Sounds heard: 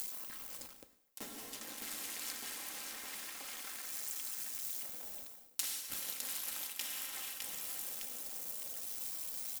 splash and splatter, liquid